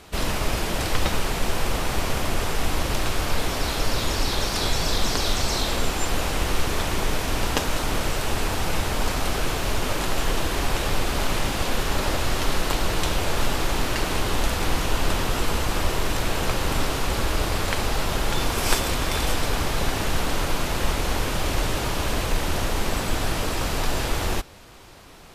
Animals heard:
Golden-crowned Kinglet, Ovenbird